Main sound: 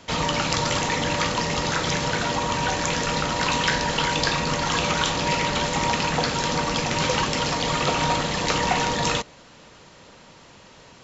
pump